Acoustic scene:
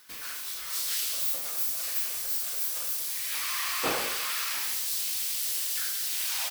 restroom